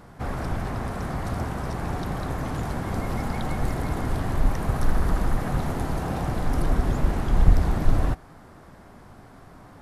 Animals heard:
White-breasted Nuthatch